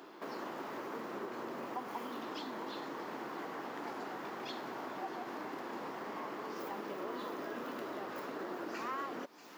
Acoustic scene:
park